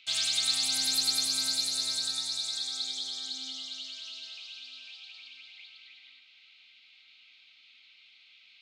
This was made with FL Studio for a project that was never completed. They wanted an absurd sound for when a magic rat teleported away.